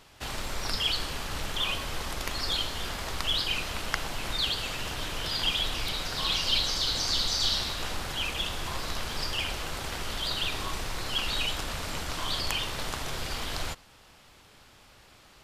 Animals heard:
Common Raven, Ovenbird, Red-eyed Vireo, Scarlet Tanager